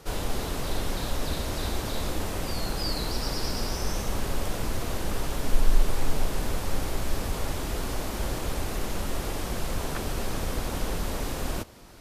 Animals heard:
Black-throated Blue Warbler, Ovenbird